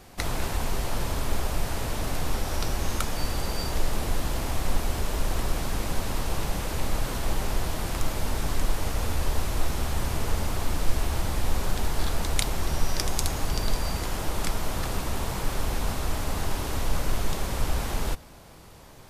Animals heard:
Black-throated Green Warbler